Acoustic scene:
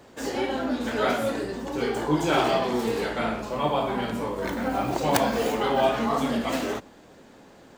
cafe